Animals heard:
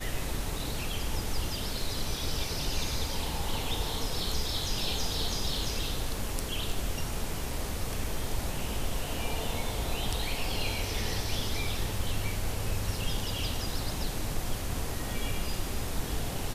Black-throated Blue Warbler, Chestnut-sided Warbler, Ovenbird, Red-eyed Vireo, Rose-breasted Grosbeak, Veery, Wood Thrush